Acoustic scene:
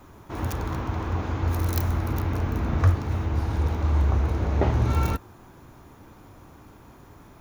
residential area